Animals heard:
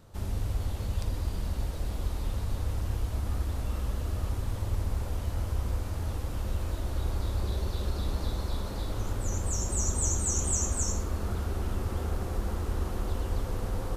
American Goldfinch, Black-and-white Warbler, Ovenbird